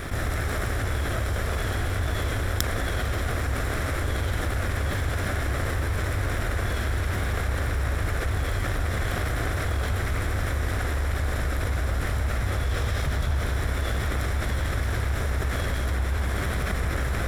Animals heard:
Blue Jay